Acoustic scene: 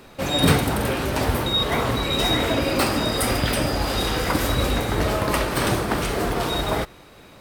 subway station